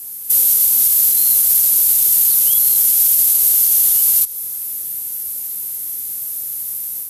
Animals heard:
House Finch, Warbling White-eye